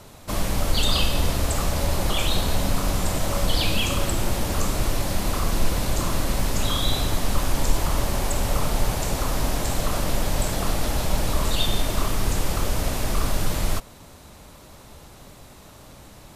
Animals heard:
Red-eyed Vireo, Unknown Mammal